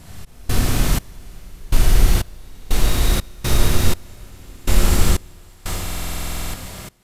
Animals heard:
Golden-crowned Kinglet, Mountain Chickadee